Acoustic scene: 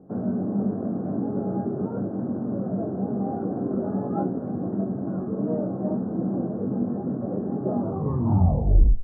residential area